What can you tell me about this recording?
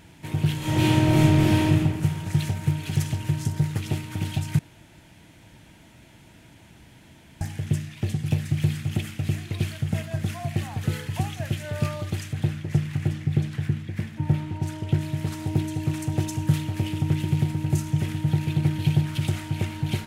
Mayan Dance Shakers Drumming Conch Horn Blow
A group dancing and drumming in the streets of Toronto
recorded on a Sony PCM D50 in XY pattern
shakers, horn, dance, blow, conch, drumming, mayan